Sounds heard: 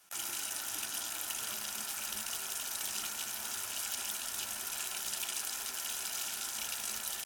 sink (filling or washing), domestic sounds and home sounds